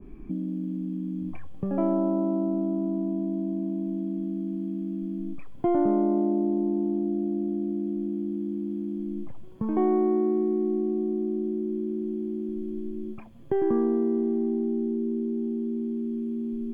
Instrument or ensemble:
electric guitar